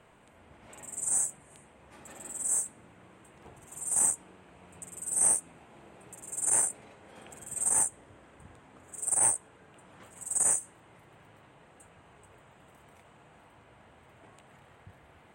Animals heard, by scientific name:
Aleeta curvicosta